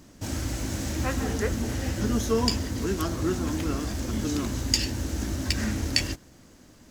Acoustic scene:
crowded indoor